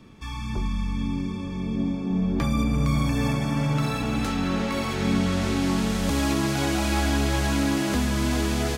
Dance Electro INTRO 04
Made with FL Studio Sytrus VST and more
club, house, rave, trance